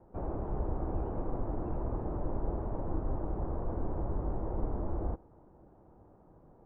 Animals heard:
American Robin